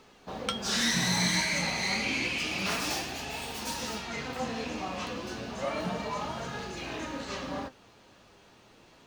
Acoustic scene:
cafe